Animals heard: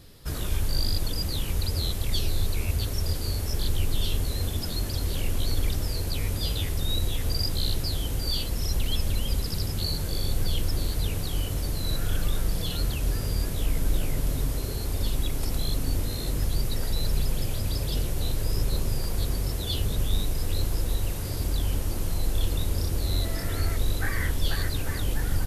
Erckel's Francolin, Eurasian Skylark, Hawaii Amakihi